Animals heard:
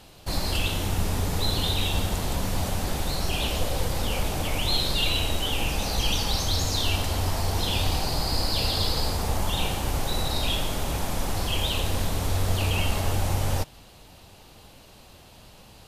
Chestnut-sided Warbler, Eastern Wood pewee, Pine Warbler, Red-eyed Vireo, Scarlet Tanager